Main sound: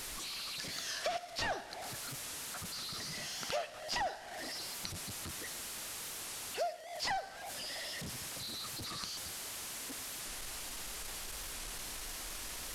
sneeze